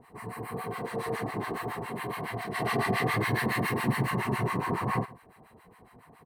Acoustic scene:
street